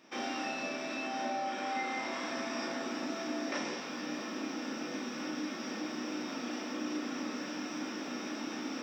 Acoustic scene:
subway